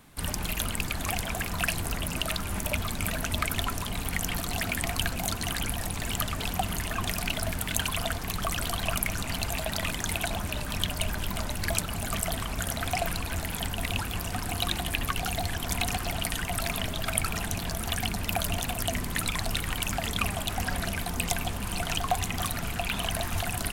0380 Water flow quiet
Water flow quietly at Changdeokgung Palace, Secret Garden.
20120721
field-recording, korea, seoul, water